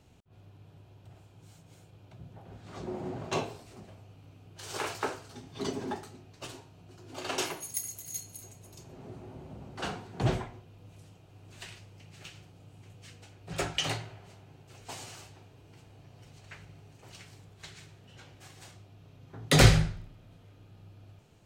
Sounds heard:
door open close, footsteps, keychain, wardrobe drawer open close